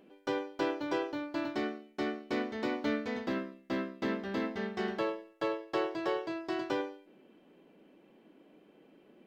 happy chord progression
140bpm, 90s, dance, happy, hardcore, midi, oldschool, oldskool, piano, rave, techno